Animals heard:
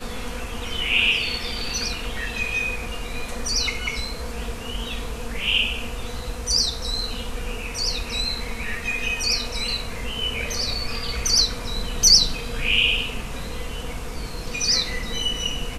Hawaii Amakihi, Iiwi, Warbling White-eye